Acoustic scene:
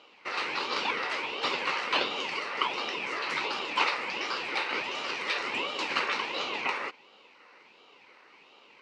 restroom